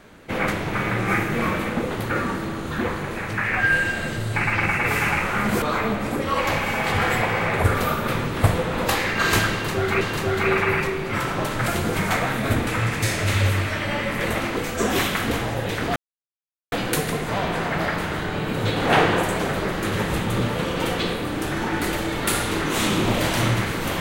slot.machine.arcade
binaural recording of ambient in a slot machine arcade /grabacion binaural del ambiente en una sala de máquinas tragaperras
field-recording, sevilla, slots